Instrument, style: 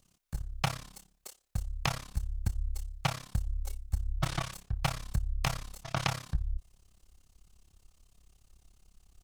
drum kit, rock